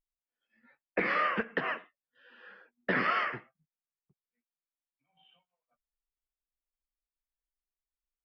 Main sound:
cough